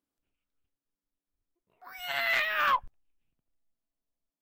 cat screech
cat, exclamation, scream, screech